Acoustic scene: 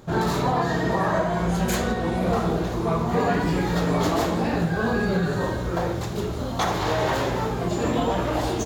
restaurant